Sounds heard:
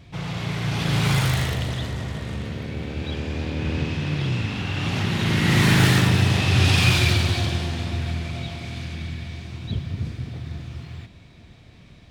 motorcycle, traffic noise and roadway noise, motor vehicle (road), vehicle